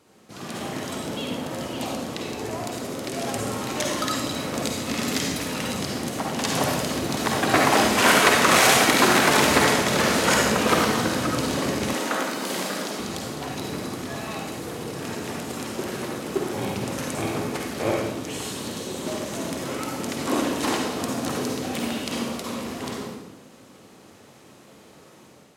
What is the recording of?
Lappi, poroerotus, porot kirnussa / Lapland, reindeer round-up, separation, big herd of reindeer in a fencing, churn, grunting, human voices
Iso lauma poroja kirnussa, porot liikkeessä, ääntelyä, kelloja, ihmisääniä.
Paikka/Place: Suomi / Finland / Inari, Hirvassalmi
Aika/Date: 13.01.1977